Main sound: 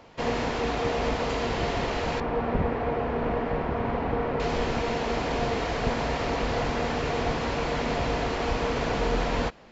fan